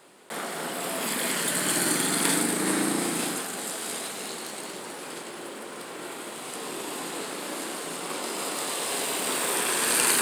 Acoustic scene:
residential area